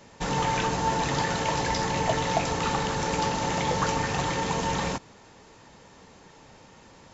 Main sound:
pump